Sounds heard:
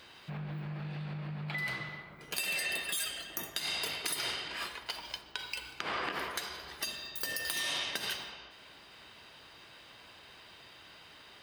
cutlery dishes, microwave